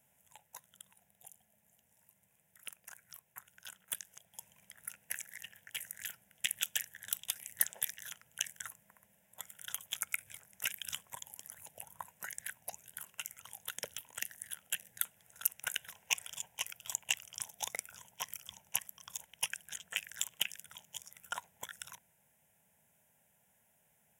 sonido de chicle mascado
sound of gum in teeth
chicle, gum, mascar